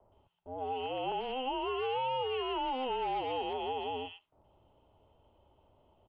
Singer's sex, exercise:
male, scales